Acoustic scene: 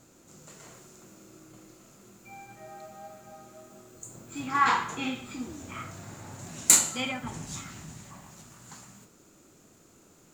elevator